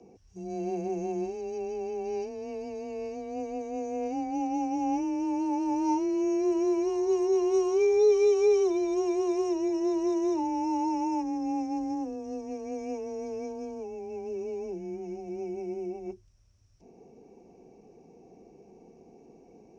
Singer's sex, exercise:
male, scales